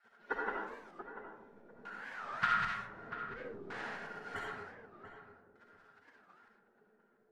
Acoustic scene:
kitchen